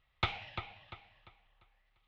delayed band drum
band, drum, electronic, percussion, synthetic